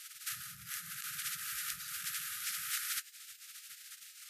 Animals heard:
Hawaii Amakihi